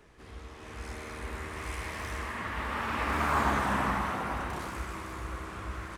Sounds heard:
car passing by, engine, car, motor vehicle (road), vehicle